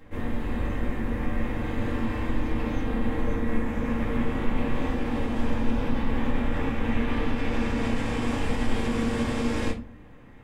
Henkilöauto, tulo asfaltilla / A car approaching, stopping, shutting down, car door, Citroen 2 CV, a 1981 model
Citroen 2 CV, vm 1981, rättisitikka. Lähestyy hitaasti asfaltilla, pysähtyy lähelle, moottori sammuu, auton ovi auki ja kiinni. (Citroen 2 CV 6, 4-taht. , 0, 6 l, 28 hv).
Paikka/Place: Suomi / Finland / Vihti
Aika/Date: 09.08.1995
Finnish-Broadcasting-Company, Field-Recording, Yle, Finland, Autoilu, Auto, Soundfx, Yleisradio, Cars, Motoring, Autot, Tehosteet, Suomi